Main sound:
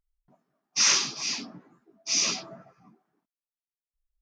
sniff